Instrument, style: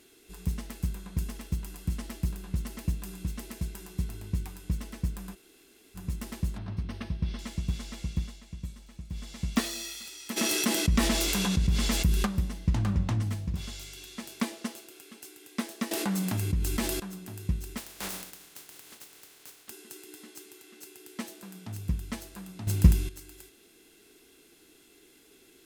drum kit, jazz